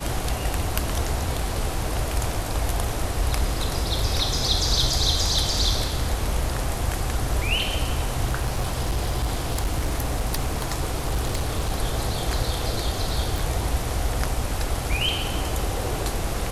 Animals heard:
Great Crested Flycatcher, Ovenbird